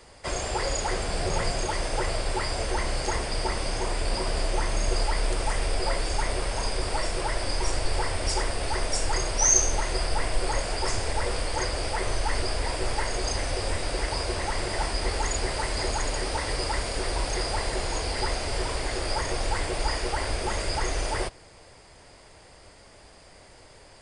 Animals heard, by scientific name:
Boana faber, Leptodactylus notoaktites